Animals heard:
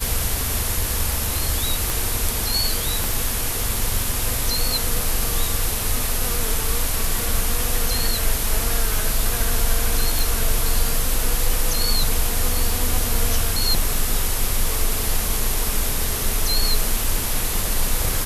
Hawaii Amakihi, Warbling White-eye